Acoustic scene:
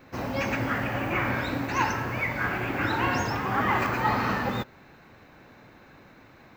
park